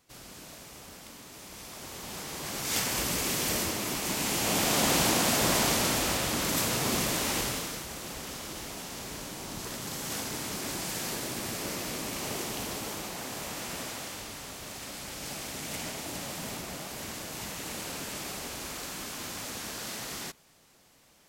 waves beach med4
waves beach medium intensity
beach, medium, waves